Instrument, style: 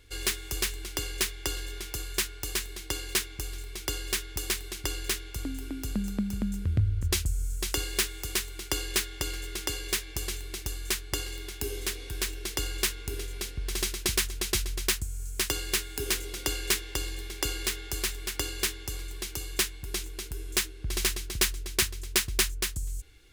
drum kit, afrocuban